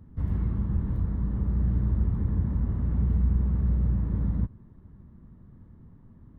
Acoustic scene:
car